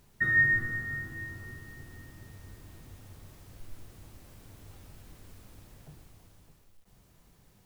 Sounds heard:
piano, keyboard (musical), musical instrument, music